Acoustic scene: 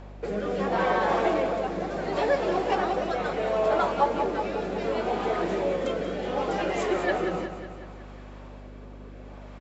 crowded indoor